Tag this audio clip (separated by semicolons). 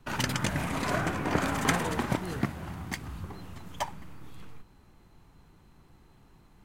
skateboards; birds; field-recording; scooter; ambience; evening; park; ambiance; city